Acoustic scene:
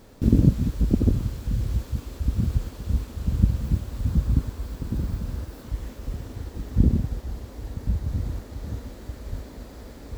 park